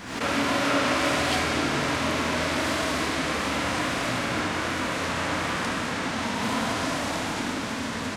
22 08 08-17 29-Palacio de Justicia
From time to time rain also comes to Barna, even in August. Sounds from the rain falling down through the big streets. At the law’s office, we can hear cars passing as if there were no rain. Drops fall hitting the stones of the buildings. Birds, far away, sound like if they were happy to have some refreshing rain. At the porch of the law’s office, people wait the rain to stop, while they talk about things of other (maybe better) times.